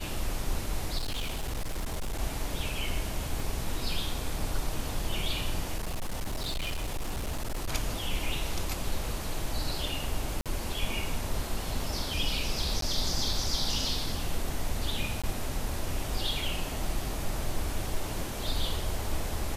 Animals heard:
Ovenbird, Red-eyed Vireo